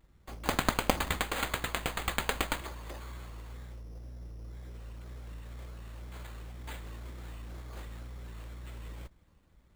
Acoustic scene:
kitchen